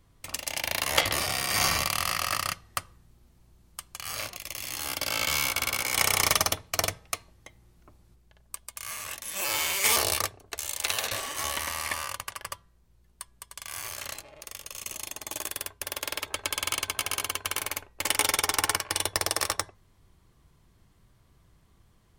Squeaky Chair 01A
Close-mic of a super squeaky office chair. This version is medium to slow creaks.
Earthworks TC25 > Marantz PMD661
creak, groan, popping, pops, snap, squeak